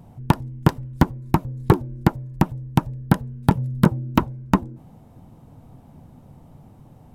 playing the drum
tocando no tambor
Gravado para a disciplina de Captação e Edição de Áudio do curso Rádio, TV e Internet, Universidade Anhembi Morumbi. São Paulo-SP. Brasil.
beat, beating, drums